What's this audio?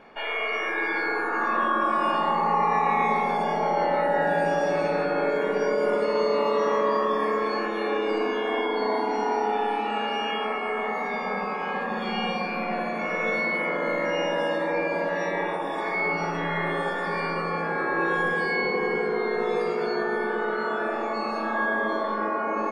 clarh tstch new S 03 EVILharmony!!!!!!!
A friend was travelling, stayed over, and brought a battered clarinet (they play saxophone usually)- I sampled, separated a few overtones, and put them back together.
chord, clarinette, melody, processed